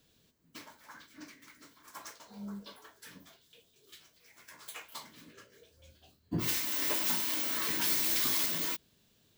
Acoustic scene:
restroom